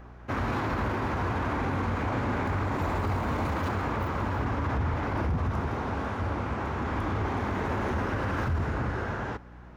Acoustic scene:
street